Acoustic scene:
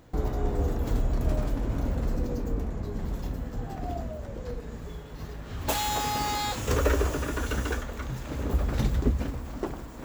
bus